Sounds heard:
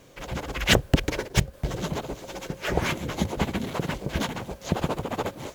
writing, domestic sounds and home sounds